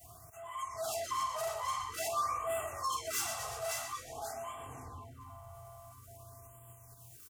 Squeaking Metal Closet Door in Basement 2
Opening and closing a metallic closet to make a painfully squeaking sound. Recorded in stereo with Zoom H4 and Rode NT4.
metal, room, door, terror, squeaky, open, metallic, gate, squeaking, aching, squeeking, horror, squeaks, closing, painful, iron, portal, basement, opening, close